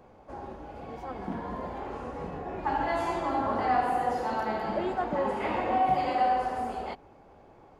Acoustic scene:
crowded indoor